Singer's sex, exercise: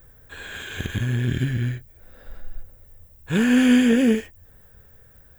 male, long tones